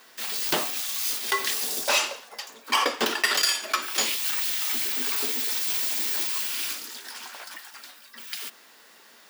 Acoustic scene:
kitchen